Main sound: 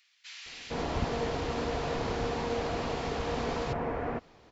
fan